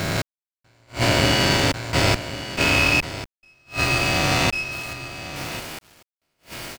industrial noise background atmosphere
This is industrial background: sound environment of working machines in factory.
Some of machines are running continuously, some of them are just start or stop.
background, noise, machines